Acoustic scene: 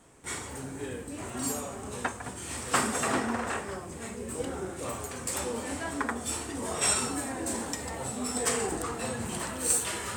restaurant